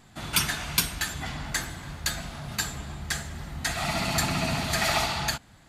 Construction sounds
There are multiple sounds recorded in a construction side.